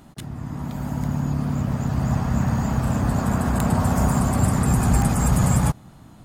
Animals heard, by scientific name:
Microcentrum rhombifolium